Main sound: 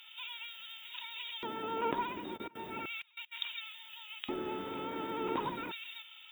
mosquito